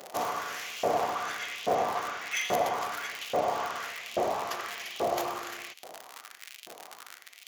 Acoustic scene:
car